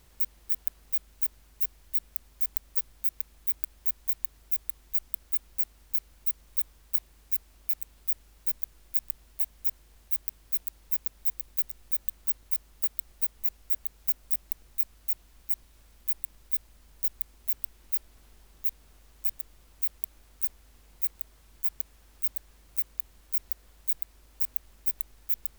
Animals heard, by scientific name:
Phaneroptera falcata